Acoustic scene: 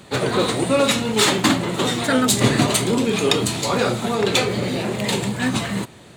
crowded indoor